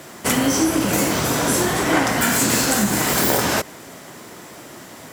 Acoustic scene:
restaurant